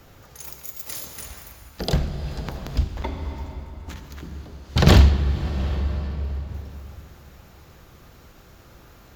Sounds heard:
door open close, keychain